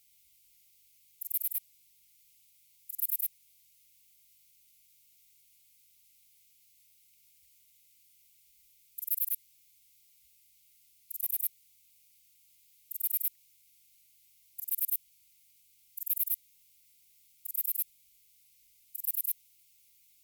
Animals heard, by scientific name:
Ephippiger diurnus